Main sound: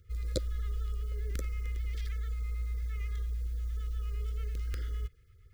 mosquito